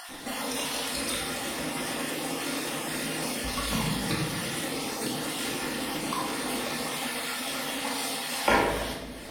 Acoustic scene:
restroom